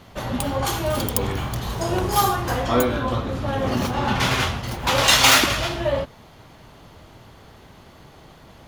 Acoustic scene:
restaurant